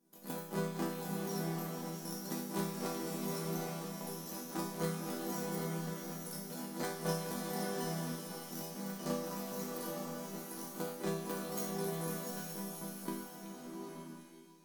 There's been a breach in the hackframe. Prepare to launch diagnostic security mi55iles.
abstract, crunchy, digital, fold, electric, sound-design, sfx, breach, glitch, hack, sounddesign, robobrain, glitchmachine, strange, buzz, noise, machine, generate, droid, interface, telemetry, sound-effect, electronic, future, click, soundeffect, distorted, sci-fi, robotic, diagnostics